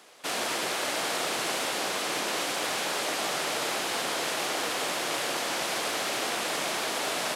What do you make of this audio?
Big waterfall 2 at Krka falls
A big waterfall at Krka falls.
ambience, falls, field-recording, krka, water, waterfall